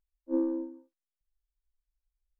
a user interface sound for a game